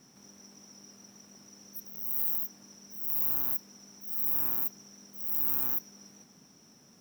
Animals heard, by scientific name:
Uromenus elegans